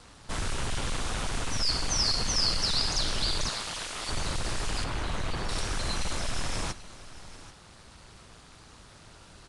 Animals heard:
Louisiana Waterthrush, Winter Wren